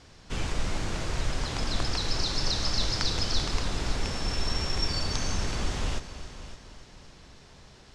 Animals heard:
Black-throated Green Warbler, Ovenbird